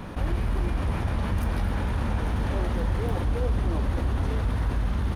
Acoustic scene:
street